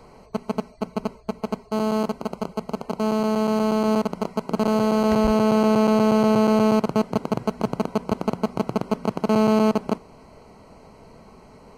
Telephone interference 01
celular, telephone